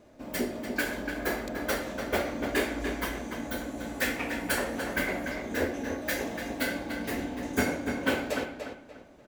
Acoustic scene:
cafe